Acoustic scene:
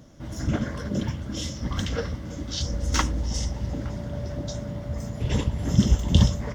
bus